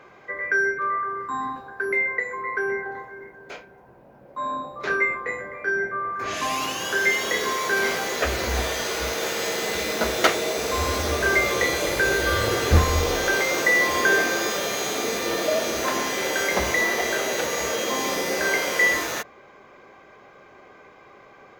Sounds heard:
phone ringing, vacuum cleaner